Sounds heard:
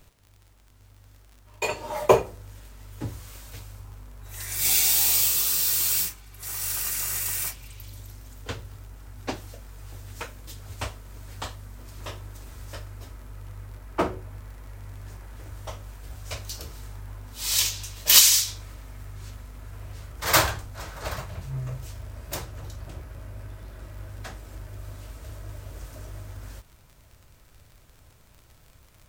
cutlery dishes, footsteps, running water, window open close